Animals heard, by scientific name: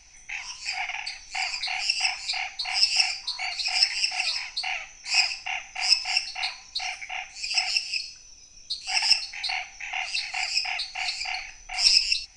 Boana raniceps, Dendropsophus minutus, Dendropsophus nanus, Pithecopus azureus